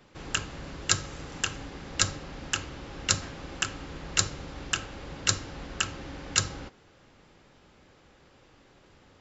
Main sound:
valve